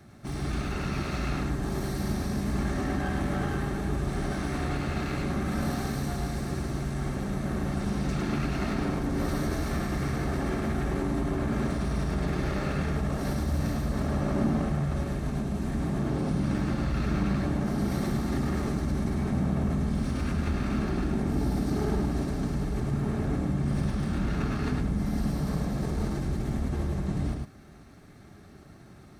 An Airplane that left Amsterdam Airport Schiphol a short while ago, passes me sleeping. I haven't heard it but my Olympus WS-100 registered it because I didn't switch it off when I fell asleep.